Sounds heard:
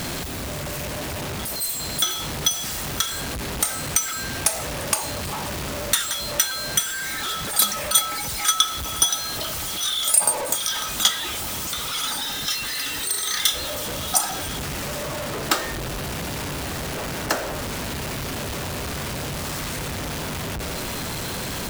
cutlery dishes, light switch